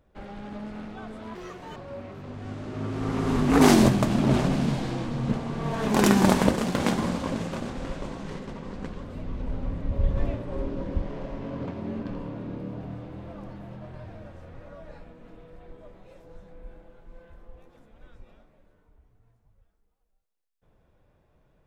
FiaGT.08.PotreroFunes.RedHotBrakes.65
A sudden approach of a high speed car braking hard at a chicane
accelerating, ambience, car, engine, field-recording, helicopter, noise, race, racing, revving, zoomh4